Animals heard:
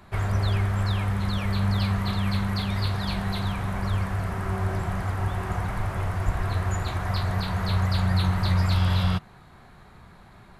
American Goldfinch, Northern Cardinal, Red-winged Blackbird